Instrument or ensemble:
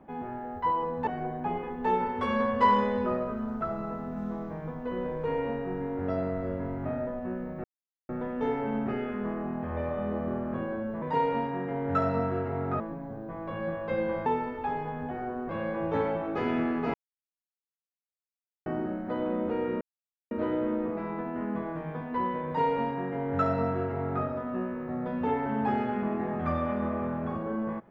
solo piano